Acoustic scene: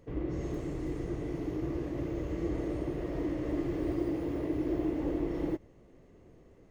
subway